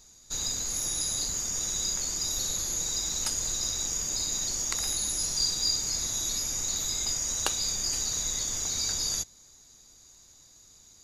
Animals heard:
Hauxwell's Thrush